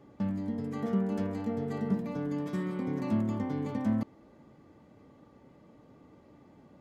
Flamenco Loop 4
acoustic-guitar, flamenco, guitar, loop, nylon-string, pluck, plucked, stereo, strum